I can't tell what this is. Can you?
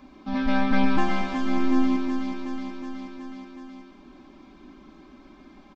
A short little fanfare, of sorts. Can be used for a level-up sound or notification. Made using AudioSauna.